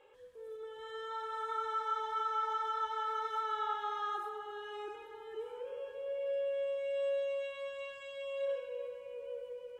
Cango Caves guide sings
The guide at the Cango Caves in the Cango Valley, South Africa, sings in the enormous cave known as the Cathedral.
Cango-caves, cave, cavern, echo